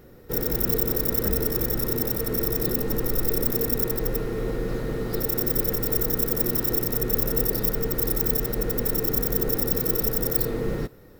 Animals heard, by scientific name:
Vichetia oblongicollis